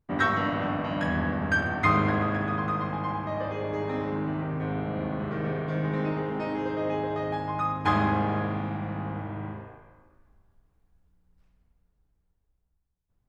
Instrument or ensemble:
solo piano